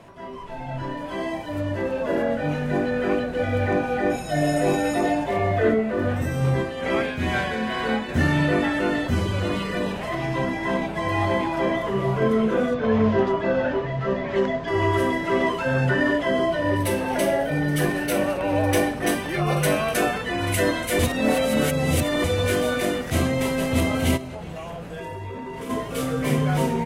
Street organ playing an old french popular tune on a handycraft market in Veere, Netherlands. Zoom H4n